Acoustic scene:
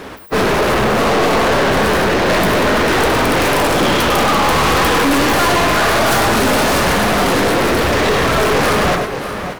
subway station